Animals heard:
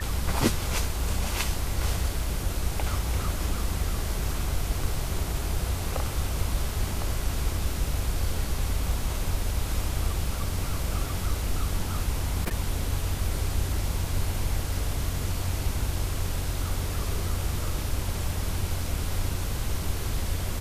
American Crow